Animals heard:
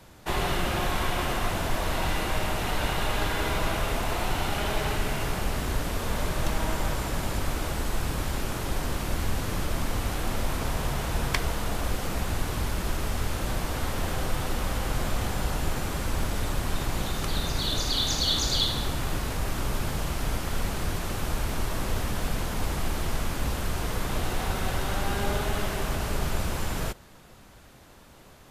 Golden-crowned Kinglet, Ovenbird